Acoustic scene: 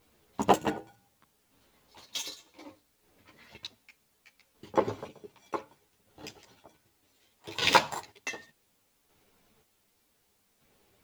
kitchen